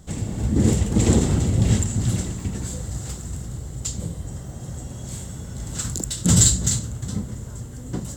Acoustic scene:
bus